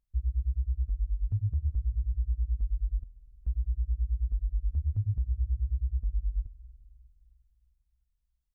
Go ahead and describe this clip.
basswobble1step
Bass wobble that oscillates every beat at 140bpm.